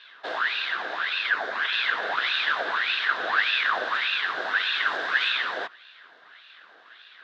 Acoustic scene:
street